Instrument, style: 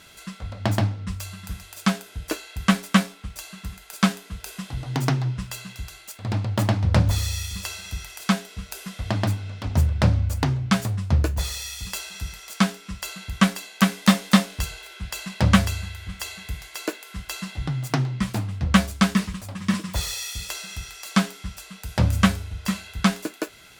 drum kit, latin